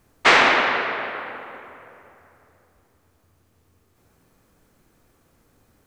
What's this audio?
Spinnerij Grote ruimte ORTF centre-NORM 01-03
Old electric generator room out of use, recorded with a starterpistol recorded with Neumann KM84s in ORTF setup. Centre position.
impulse-response, convolution, IR